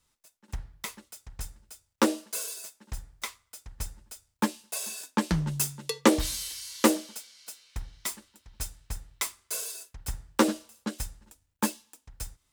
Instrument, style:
drum kit, funk